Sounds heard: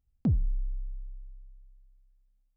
bass drum, drum, percussion, musical instrument, music